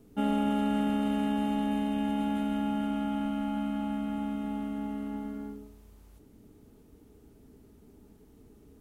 Harmonium Drone1
Medium tone drone from my Paul company (India) harmonium. Recorded with Zoom H4N via onboard mics, 3 feet in front of harmonium on same (floor) level. Edited with Audacity 2.06. Recorded on 2-11-15 at 2:35 pm, Mountain Time.
ambient, drone